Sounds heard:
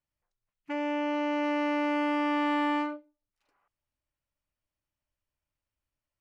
wind instrument and woodwind instrument, musical instrument, music